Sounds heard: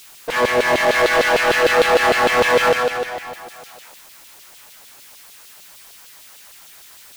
bowed string instrument, musical instrument, music